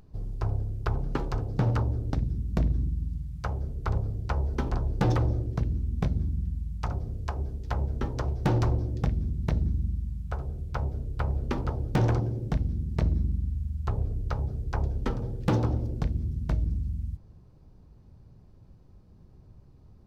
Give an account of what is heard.
continued beat variations on 4 drums, own design.
drums, experimental, music